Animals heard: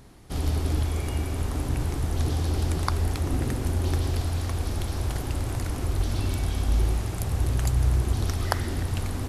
Red-bellied Woodpecker, Wood Thrush